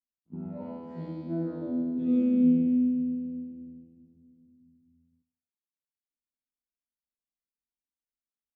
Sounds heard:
speech synthesizer, speech, human voice